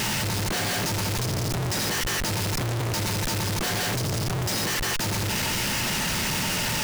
DnB Shy Beat
A beat made in Logic Pro 9 using Apple Loops and a bunch of effects and other fun stuff, Enjoy!